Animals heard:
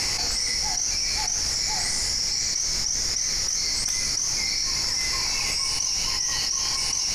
Black-tailed Trogon, Dusky-throated Antshrike, Hauxwell's Thrush, Paradise Tanager